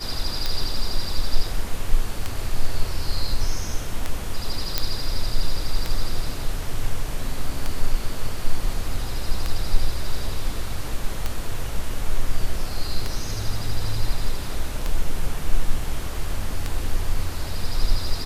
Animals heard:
Black-throated Blue Warbler, Dark-eyed Junco